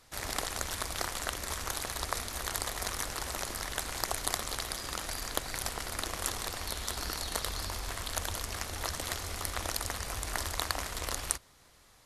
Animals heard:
Common Yellowthroat